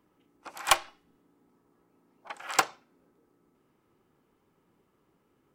deadbolt;lock
Using a deadbolt.
deadbolt, lock, unlock